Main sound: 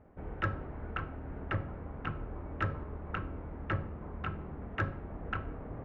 valve